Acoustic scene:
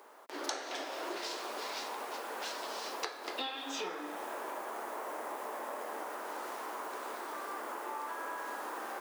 elevator